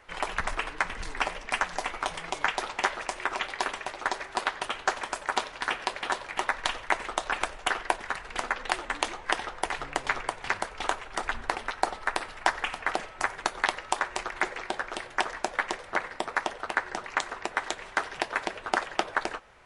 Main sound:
clapping